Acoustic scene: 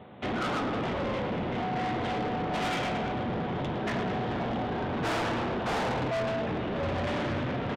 restaurant